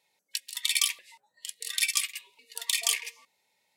This sound is about coins falling inside vending-machine.
Technical: we used Zoom h4n for capture this sound and also we compression with noise reduction.